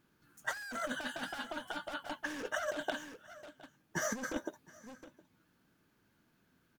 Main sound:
laughter